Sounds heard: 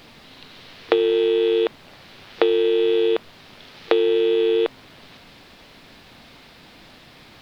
telephone, alarm